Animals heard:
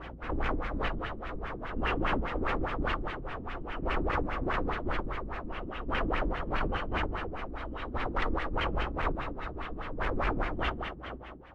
Red-eyed Vireo